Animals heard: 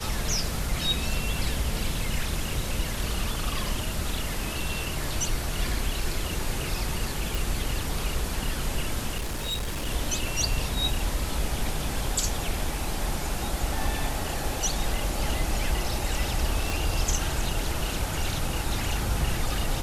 Blue-naped Mousebird